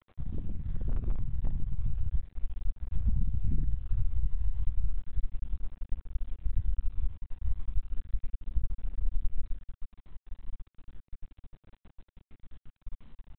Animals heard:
Black-throated Green Warbler